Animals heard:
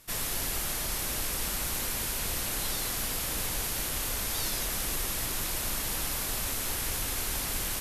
Hawaii Amakihi